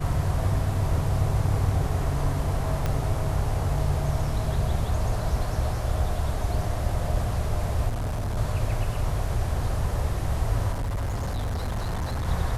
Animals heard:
American Goldfinch